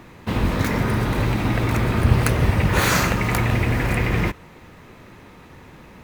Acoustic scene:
residential area